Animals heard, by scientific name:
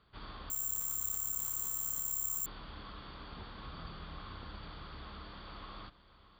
Leptophyes laticauda